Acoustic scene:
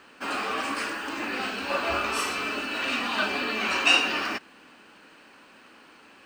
restaurant